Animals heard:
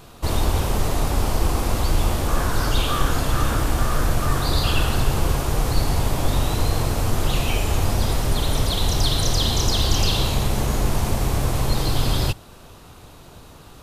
American Crow, Eastern Wood pewee, Ovenbird, Red-eyed Vireo